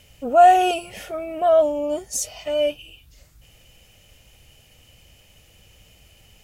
'Away from all this hate'
A female voice singing a line that could be used in a song. :) (Sorry for lack of detail, I'm pretty busy nowadays)